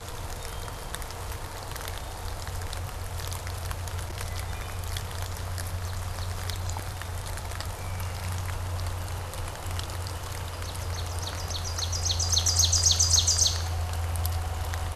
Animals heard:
Ovenbird, Wood Thrush